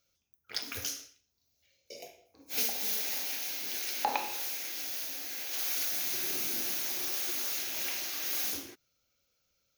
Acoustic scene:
restroom